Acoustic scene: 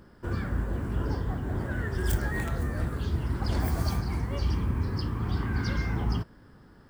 park